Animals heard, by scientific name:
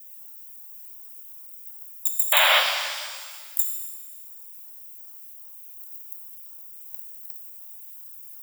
Eugryllodes escalerae